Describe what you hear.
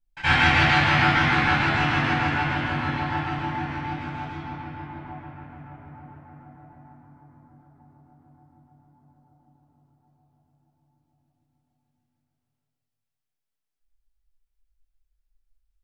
electronic stab 1 mono
A power chord stab processed through a gapper.
chopped, complex-sound, effect, electronic, future, gapper, glitch, loop, machine, mono, one-shot, oneshot, power-chord, sci-fi, sfx, sound-design, sounddesign, soundeffect, stab, synthetic